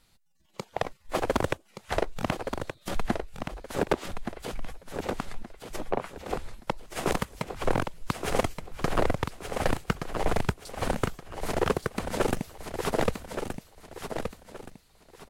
Multiple snow footsteps, some wind.